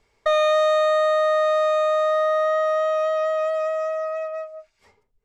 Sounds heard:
wind instrument and woodwind instrument, musical instrument, music